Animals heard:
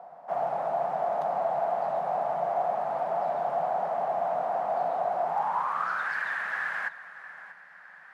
American Goldfinch